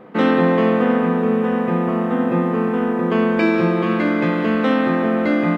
Marianna Piano Melody
Piano melody for my Grandmother.
easy, sad, slow, marianna, piano